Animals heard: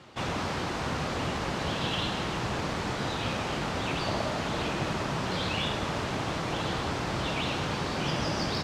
Chestnut-sided Warbler, Red-eyed Vireo